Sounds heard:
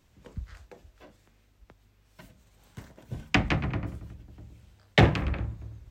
light switch, wardrobe drawer open close